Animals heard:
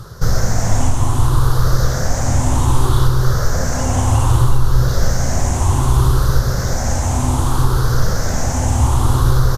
Tufted Titmouse